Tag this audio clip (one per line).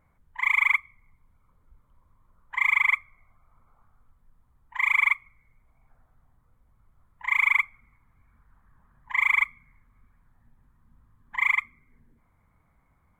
ambient
croak
croaking
field-recording
frog
nature
toad